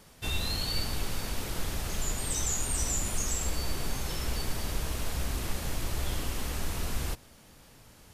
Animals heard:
Blackburnian Warbler, Blue-headed Vireo, Eastern Wood pewee, Hermit Thrush